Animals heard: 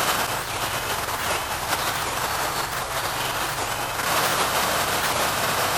Cedar Waxwing, Red-breasted Nuthatch